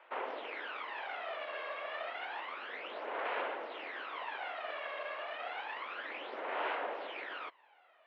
Stream Rapids 2
creek, marsh, outdoor, river, stream, streaming, water